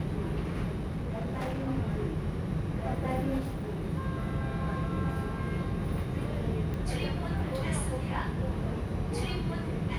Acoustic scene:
subway